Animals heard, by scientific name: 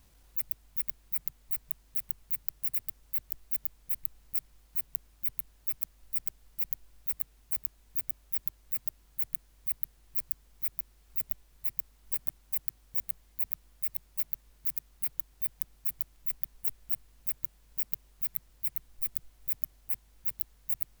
Phaneroptera falcata